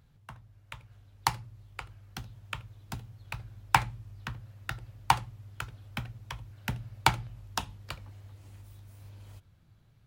TYPING TINY
Slow typing on a MacBook Pro, clear and simple.